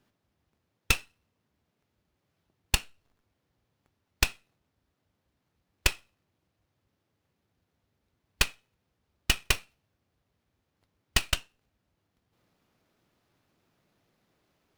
A children's castanet
castanet, toy, spanish